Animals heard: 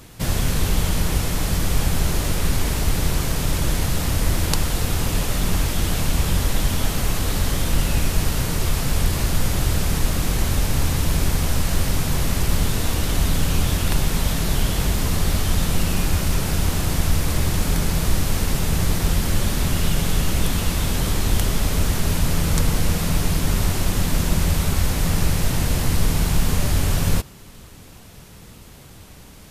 Purple Finch